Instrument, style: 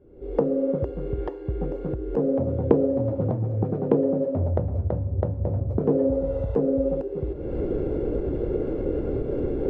drum kit, rock